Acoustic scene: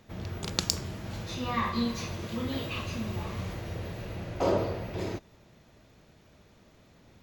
elevator